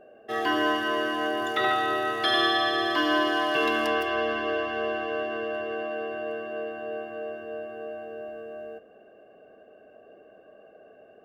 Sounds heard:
clock, mechanisms